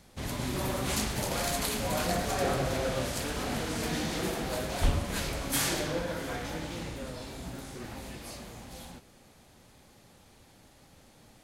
lunchtime cafeteria Kantine mittags
stereo ambiance of a medium sized cafeteria during lunchtime, spoken language is German
Atmo, lunch, ambiance, field-recording, German